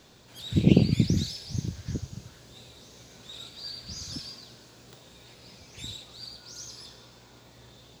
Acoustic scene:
park